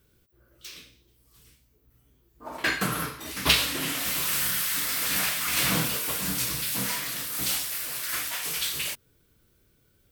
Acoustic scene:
restroom